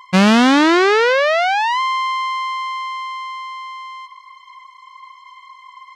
Regular Game Sounds 1
You may use these sounds freely if
you think they're usefull.
I made them in Nanostudio with the Eden's synths
mostly one instrument (the Eden) multiple notes some effect
(hall i believe) sometimes and here and then multi
intstruments.
(they are very easy to make in nanostudio (=Freeware!))
I edited the mixdown afterwards with oceanaudio,
used a normalise effect for maximum DB.
If you want to use them for any production or whatever
20-02-2014
effect, game, sound